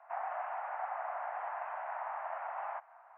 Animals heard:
Red-eyed Vireo